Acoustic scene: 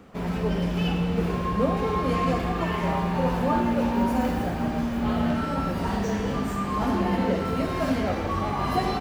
cafe